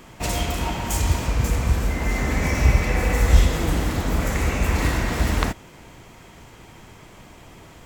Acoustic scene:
subway station